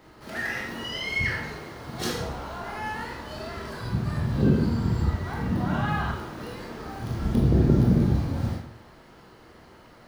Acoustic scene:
residential area